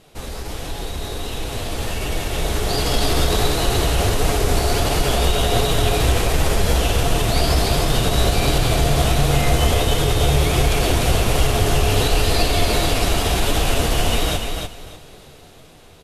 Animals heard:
Eastern Wood-Pewee, Red-eyed Vireo, Wood Thrush